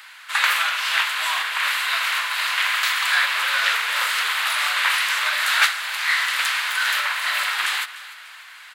Angel - Longest Escalator going down